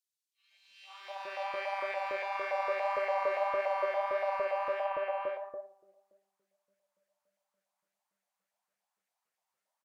violin arco non vib G2
violin arco non vibrato